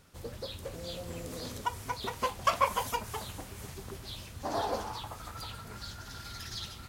farm rooster duck birds 210410 0063
recording at a farm with lots of animals